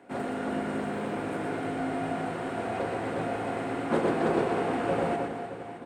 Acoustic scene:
subway